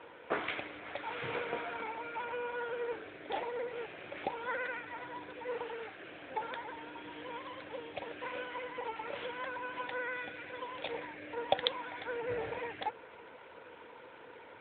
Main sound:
mosquito